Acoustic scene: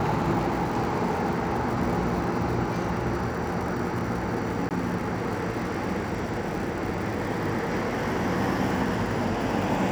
street